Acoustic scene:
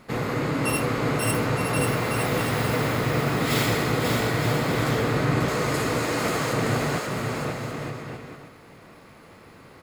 elevator